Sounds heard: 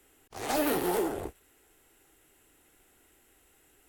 zipper (clothing), domestic sounds and home sounds